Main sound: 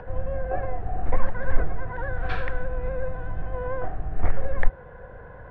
mosquito